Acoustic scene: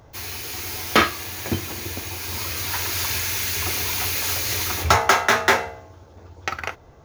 kitchen